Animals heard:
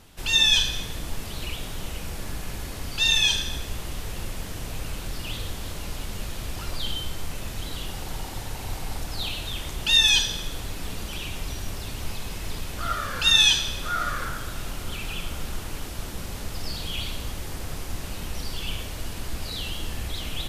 American Crow, Blue Jay, Blue-headed Vireo, Northern Flicker, Ovenbird, Red-eyed Vireo